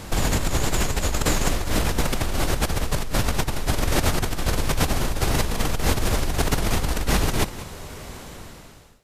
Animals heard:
Black-and-white Warbler